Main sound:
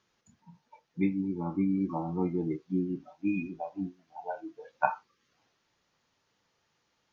sigh